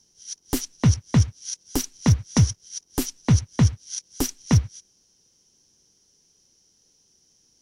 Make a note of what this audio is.
Drum Loop Disco(ish)
Beat, Disco, Drum, MPC